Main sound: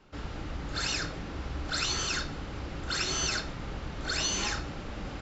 slide rail